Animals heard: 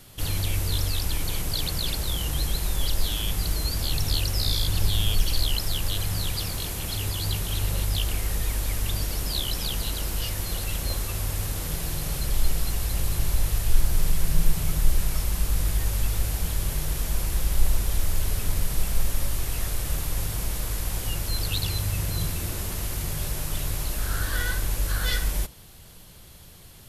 Erckel's Francolin, Eurasian Skylark